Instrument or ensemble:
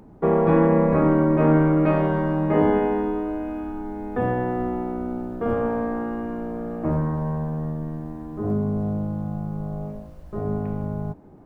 solo piano